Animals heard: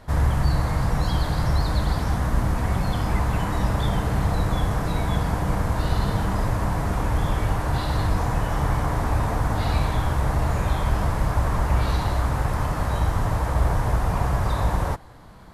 Common Yellowthroat, Gray Catbird